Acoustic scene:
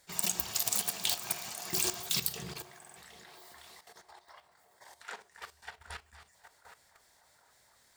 restroom